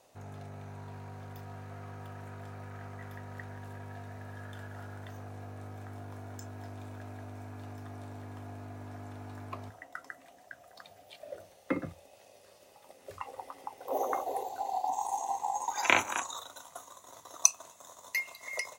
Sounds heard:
coffee machine, cutlery dishes